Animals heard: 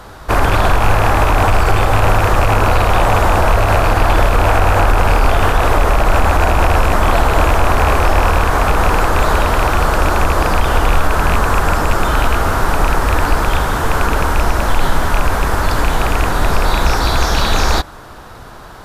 Ovenbird, Red-eyed Vireo